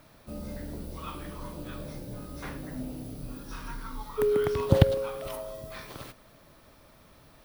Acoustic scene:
elevator